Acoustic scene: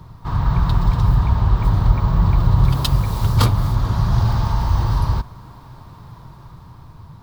car